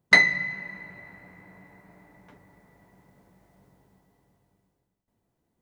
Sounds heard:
piano, keyboard (musical), musical instrument, music